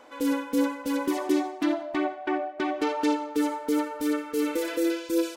Phasewaver Sample, Preset 2 Double Sine Force Lead - Phase Distortion VST, VST3, Audio Unit
Preset 2 Double Sine Force, lead sample of Phasewaver, a polyphonic phase distortion synthesizer (VST, VST3 and Audio Unit plugin).